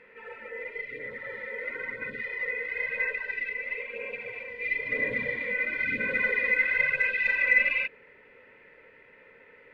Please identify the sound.
Creepy build up tone
Simple yet effective don't look over the shoulder moment.
ghostly, fear, scary, sinister, demon, fearful, hell, build-up, horror, spooky, haunted, Halloween, paranormal, Creepy